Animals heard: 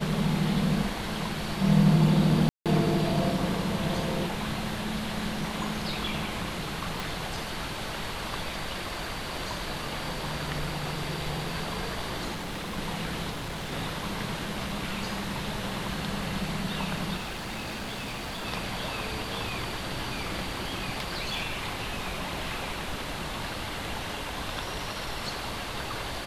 Brown Jay, unidentified bird